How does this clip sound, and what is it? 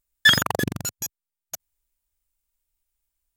Glitchy sounds or little glitch beep mellodies.
Created using a VST instrument called NoizDumpster, by The Lower Rhythm.
Might be useful as special effects on retro style games or in glitch music an similar genres.
You can find NoizDumpster here:
You can find it here:
artificial, beep, beeping, computer, digital, electronic, glitch, harsh, lo-fi, noise, NoizDumpster, TheLowerRhythm, TLR, VST